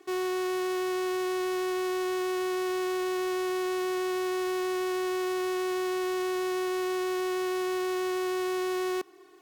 Transistor Organ Violin - F#4
Sample of an old combo organ set to its "Violin" setting.
Recorded with a DI-Box and a RME Babyface using Cubase.
Have fun!
vibrato, transistor-organ, analogue, vintage, combo-organ, strings, electronic-organ, 70s, sample, analog, electric-organ, string-emulation, raw